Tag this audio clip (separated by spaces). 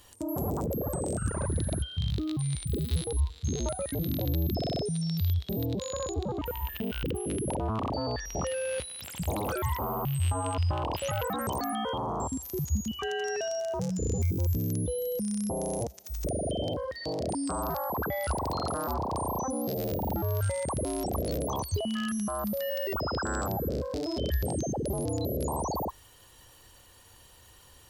algorithmic-music chaotic computer-generated deterministic pure-data synthesis